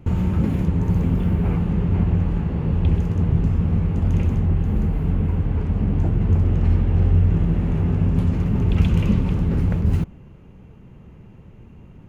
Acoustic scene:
bus